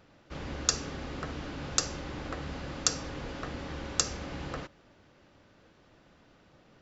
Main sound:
valve